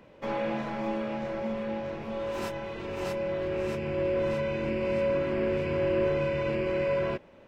One in a small series of chords and notes from a digital synthesizer patch I made. A little creepy perhaps with some subtle movement to keep things interesting.